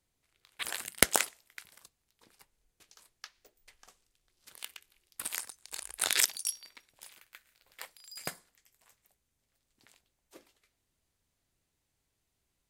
Me walking on a concrete patio on broken glass.
broken, concrete, glass, walking